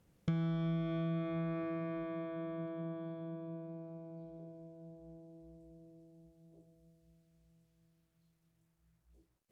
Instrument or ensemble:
harpsichord